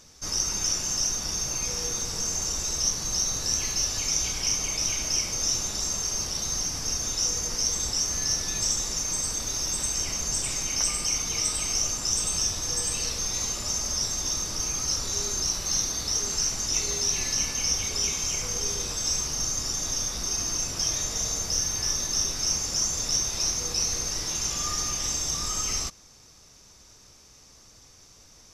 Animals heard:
Black-throated Antbird, Cinereous Tinamou, Scaled Pigeon, Undulated Tinamou, White-winged Becard, unidentified bird